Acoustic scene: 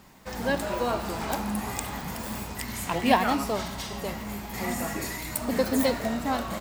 restaurant